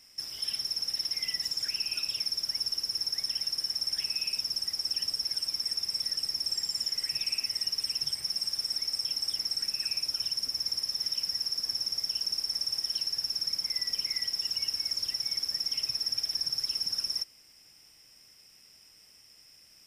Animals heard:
Slate-colored Boubou